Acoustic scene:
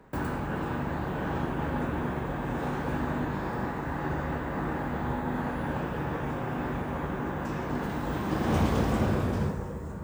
elevator